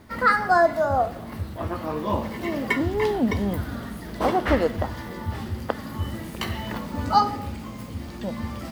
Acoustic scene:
restaurant